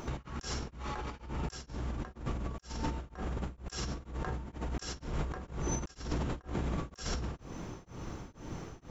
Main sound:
valve